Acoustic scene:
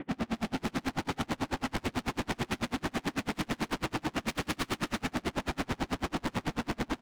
park